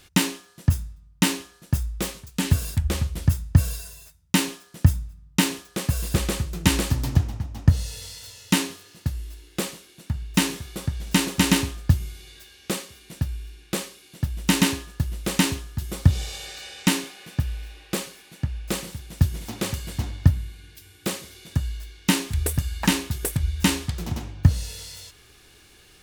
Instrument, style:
drum kit, funk